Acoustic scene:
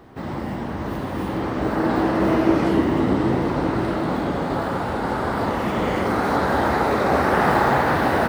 residential area